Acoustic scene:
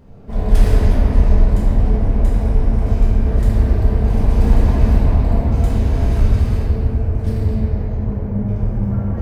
bus